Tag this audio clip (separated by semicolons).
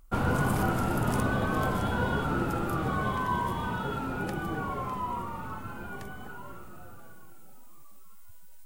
ambient; crash; foley; outdoor; window